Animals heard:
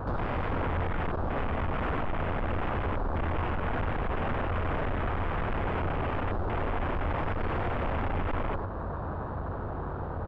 Black-throated Green Warbler, Ovenbird, Red-eyed Vireo